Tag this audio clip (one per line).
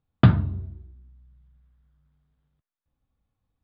drumset
kit
set
tom
drum
realistic
low
pack